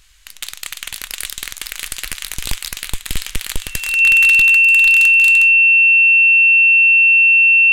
Kid playing with a noisemaker that makes clapping noise. I think I processed it to make more.
kid, noisemaker